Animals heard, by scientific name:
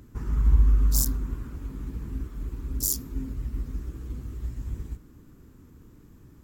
Chorthippus brunneus